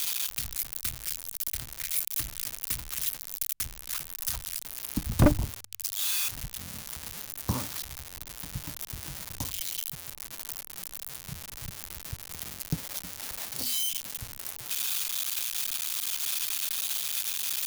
melon-stab-take1
Sounds of a knife stabbing a melon that creates the audio fx of a person being stabbed or attacked with a knife.
knives, stab, sound-effect, fx